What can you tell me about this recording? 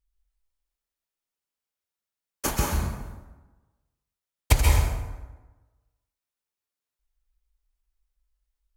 Dropping Plastic Brick in Grit
Recording of me dropping a heavy plastic brick into grit.
Low thud and slight grit displacement.
Recorded with a Zoom H4N Pro field recorder.
Corrective Eq performed.
This could be used for the action the sound suggests. I also used it to represent someone dropping a moderately heavy object on sand.
low-thud, grit, beach, brick, fall, thud, dropping, impact, plastic-brick, heavy, hit, falling